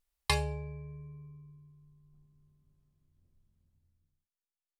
Bell-like resonance with few overtones